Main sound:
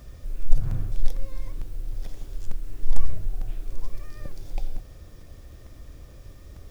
mosquito